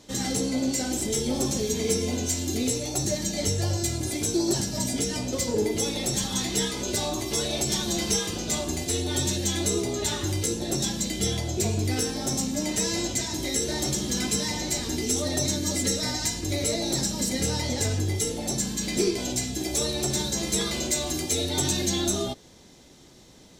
music cuban band live ext
live band recorded with H2 on table maybe 30ft from band, so some exterior resonance off wall that curved around terrace where they played